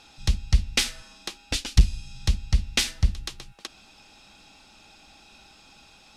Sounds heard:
drum, drum kit, percussion, musical instrument, music